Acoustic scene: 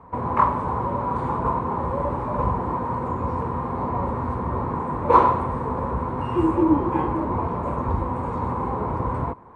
subway station